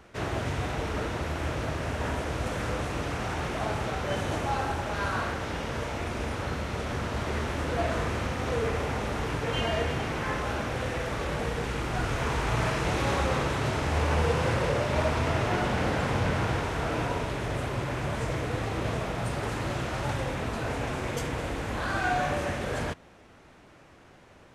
Ambience recorded on a street in Rome Italy
ambient, atmosphere, field-recording, italy, space, street